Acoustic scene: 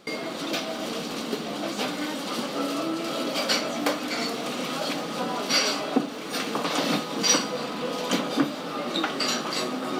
cafe